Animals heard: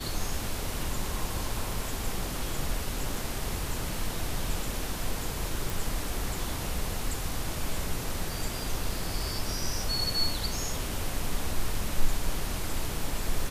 Black-throated Green Warbler, Hairy Woodpecker